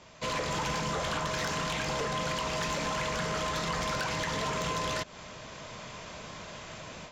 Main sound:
pump